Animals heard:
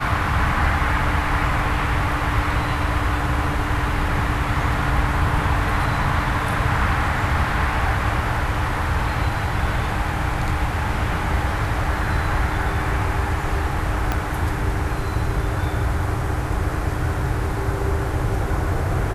Black-capped Chickadee